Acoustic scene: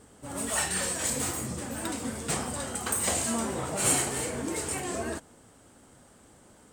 restaurant